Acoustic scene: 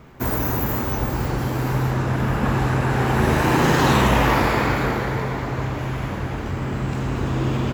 street